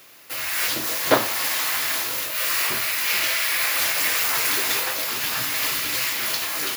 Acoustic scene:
restroom